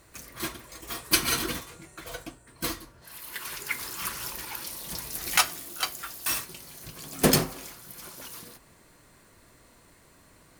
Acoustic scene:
kitchen